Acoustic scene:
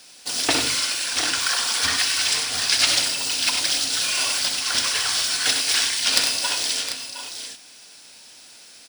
kitchen